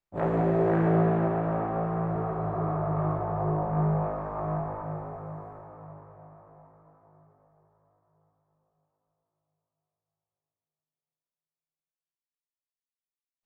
War of the worlds Horn 1
Had a go at making some of the Tripod sounds from war of the worlds , Turned out orite, will be uploading a tutorial soon.
dark, electronic, scary, worlds, zero